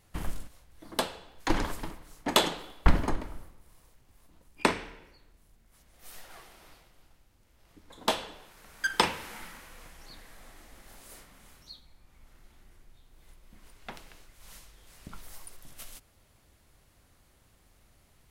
St Mullion Church Door Internal Shut 02
St Mullion Church door, opened and shut from the inside. Zoom H1 recorder.
wooden, metal, heavy, rec, Door, latch, field